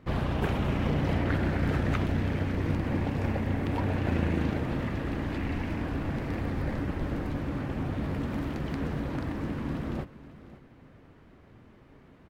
east greenland ittoqortoormiit 20060915
Noon recording. Rainy day. Traffic on dirt road in small greenland village. Marantz PMD 671. Sennheiser stereo handmic.
atmosphere, rain, village